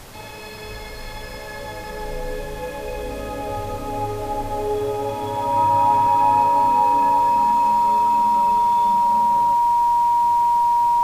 An odd soundscape done with MetaSynth.
ambient, drone, evolving, metasynth, soundscape